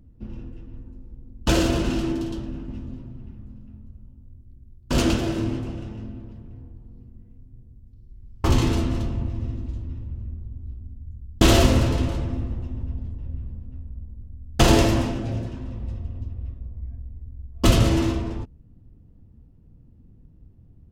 TH SFX - Rattling metal hits
Playing with a noisy metal shelf to get a bunch of different sounds. Recorded with a Rode NTG3 shotgun mic into a Zoom F8 field recorder.
Rode-NTG3, Explosion, metal-grinding, Hit, impact, Zoom-F8